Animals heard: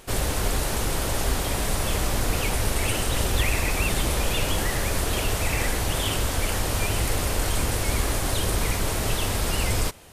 Black-headed Grosbeak